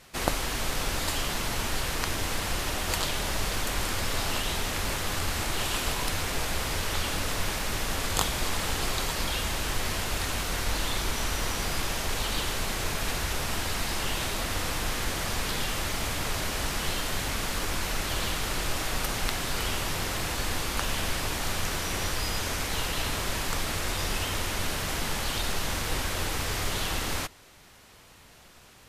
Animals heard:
Black-throated Green Warbler, Red-eyed Vireo